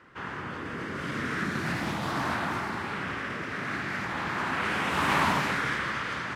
HIGHWAY TRAFFIC passby of cars, trucks and motorbike - 03 meters
Highway traffic, multiple passby of cars, trucks and motorbike, recorded at different distances, stereo AB setup.
Recorded on february 2018, CAEN, FRANCE
Setup : AKG C451 AB setup - Sounddevices 442 - Fostex Fr2le
field-recording, road, cars, Highway, passby, motorbike, traffic, trucks